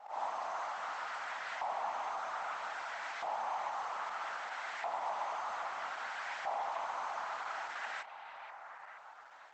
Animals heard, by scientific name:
Isophya modestior